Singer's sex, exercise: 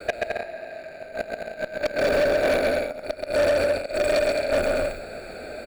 male, arpeggios